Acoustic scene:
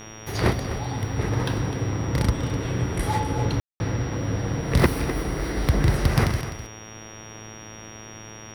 elevator